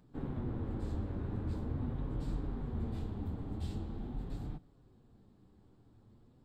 chicago subway
Binaural recording of a subway train going by from right to left.